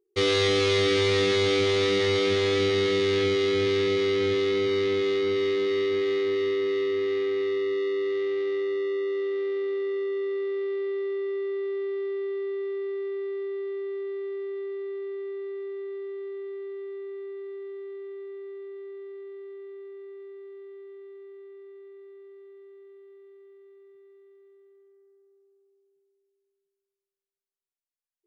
Dist Chr G&B strs 12th up
Actually a Gmj 2 string chord. Fretted 12th fret on both the D (4th) string and the G (3rd) string. Up strum.
lead-guitar, distorted-guitar